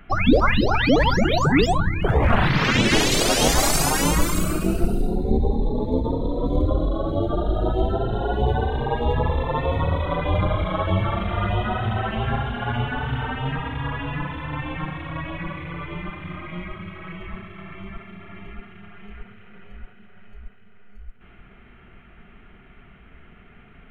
Electronic powerup style sound of large spacecraft or device, deep rumbling, electric dialup. Could also be used for futuristic spacecraft launch